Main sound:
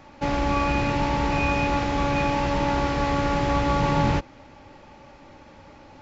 fan